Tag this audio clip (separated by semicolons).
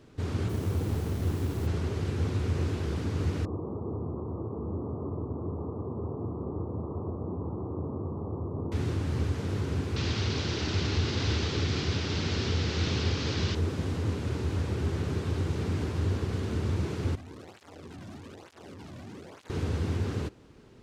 field-recording; Nature; oregon; stream; waterfall